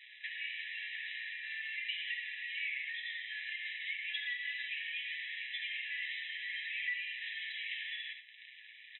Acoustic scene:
crowded indoor